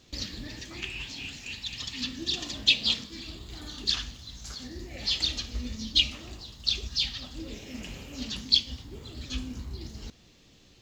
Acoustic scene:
park